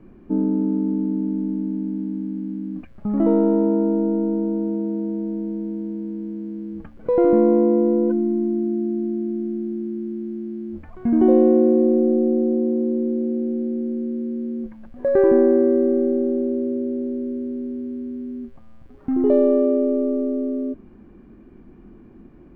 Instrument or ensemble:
electric guitar